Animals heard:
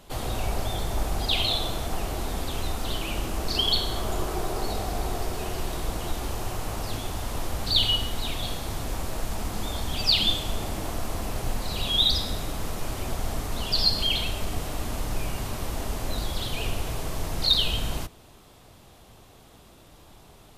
Blackburnian Warbler, Blue-headed Vireo, Red-eyed Vireo